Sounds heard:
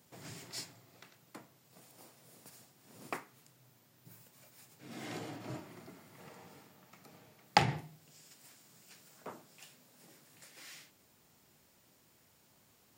wardrobe drawer open close